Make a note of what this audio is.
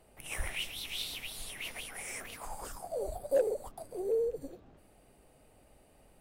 AmCS JH ME22 sjchwiewiewiesjchoegoe
Sound collected at Amsterdam Central Station as part of the Genetic Choir's Loop-Copy-Mutate project
Meaning, Central-Station, Amsterdam